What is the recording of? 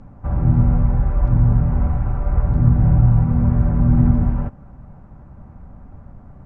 Viral Stabbed Iris
cavernous, drone, atmospheric